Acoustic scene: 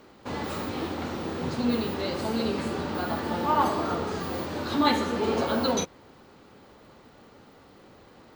crowded indoor